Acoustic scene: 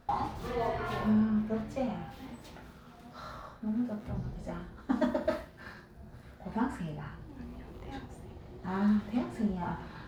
elevator